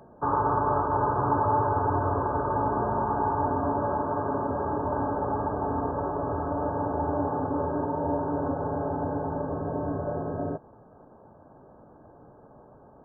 scream spear submarine2a
The scream male_Thijs_loud_scream was processed in Spear, creating a submarine-like underwater sound.